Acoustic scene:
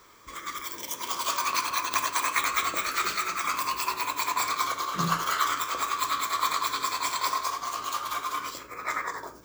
restroom